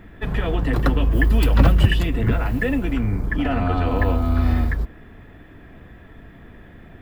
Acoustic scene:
car